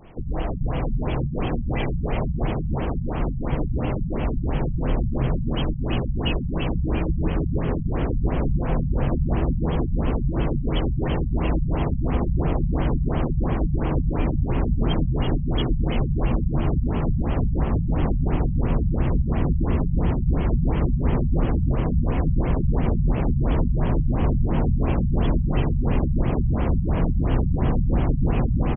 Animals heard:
Gray Catbird, Veery